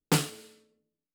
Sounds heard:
snare drum, drum, percussion, musical instrument, music